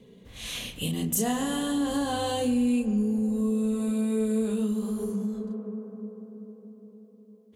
"in a dying world" V2
Me singing "in a dying world", chest voice (low). The clip preview might have squeaks, but the download is high quality and squeak free.
Recorded using Ardour with the UA4FX interface and the the t.bone sct 2000 mic.
You are welcome to use them in any project (music, video, art, interpretive dance, etc.). If you would like me to hear it as well, send me a link in a PM.
BPM 100